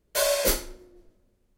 open then closed hat 3
Individual percussive hits recorded live from my Tama Drum Kit